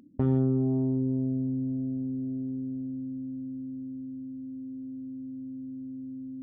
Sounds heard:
bass guitar, guitar, plucked string instrument, musical instrument, music